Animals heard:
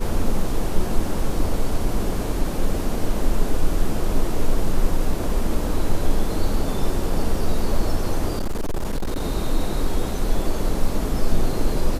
Winter Wren